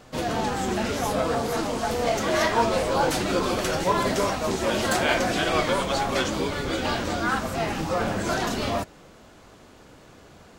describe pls
Thailand crowd ext medium restaurant Phuket covered eating area heavy walla murmur and metal serving sounds + Thai tour guide in english walking around talking to group